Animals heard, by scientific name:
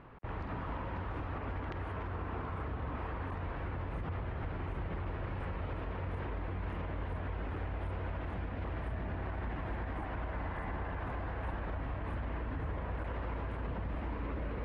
Pholidoptera griseoaptera